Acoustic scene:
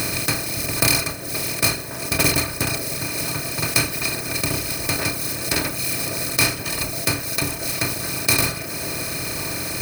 kitchen